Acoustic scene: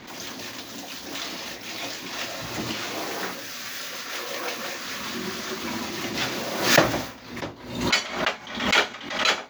kitchen